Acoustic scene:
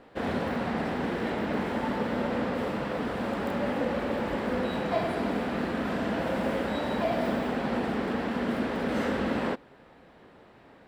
subway station